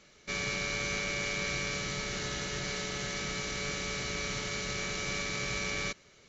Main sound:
pump